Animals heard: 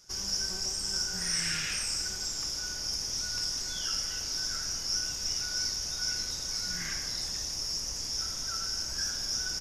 White-throated Toucan